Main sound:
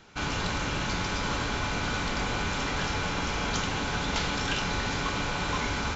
pump